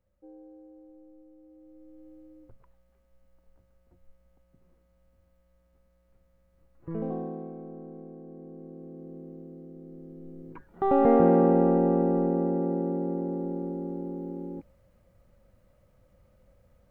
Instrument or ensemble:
electric guitar